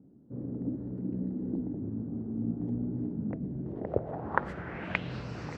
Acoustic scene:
street